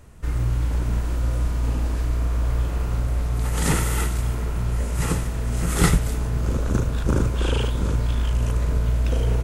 SonyECMDS70PWS cat microwave pump
cat, digital, electet, field-recording, microphone, microwave, test